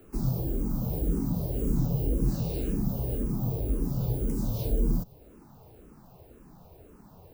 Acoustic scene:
elevator